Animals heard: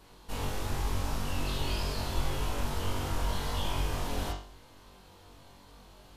Eastern Wood pewee, Red-eyed Vireo, Scarlet Tanager